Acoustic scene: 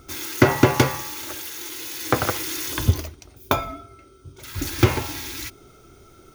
kitchen